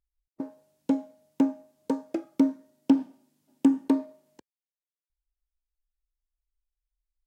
JV bongo loops for ya 1!
Recorded with various dynamic mic (mostly 421 and sm58 with no head basket)
samples, tribal, Unorthodox, loops, bongo, congatronics